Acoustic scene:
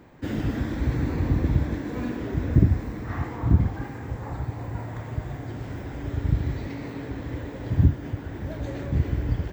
residential area